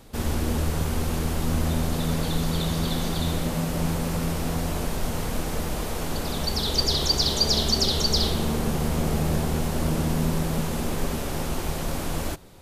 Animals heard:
Ovenbird